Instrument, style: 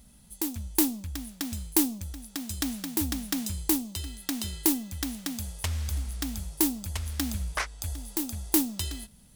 drum kit, afrocuban